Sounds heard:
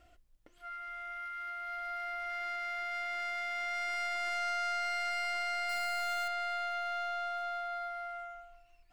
wind instrument and woodwind instrument, musical instrument, music